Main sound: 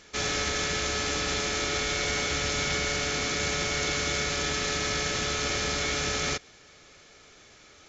pump